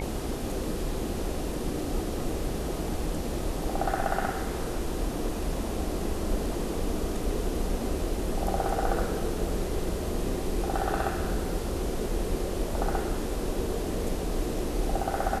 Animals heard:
unidentified bird